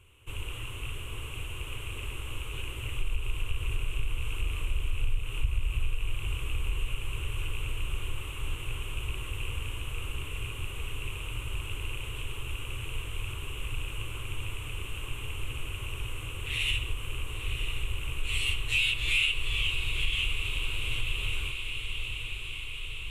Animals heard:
Steller's Jay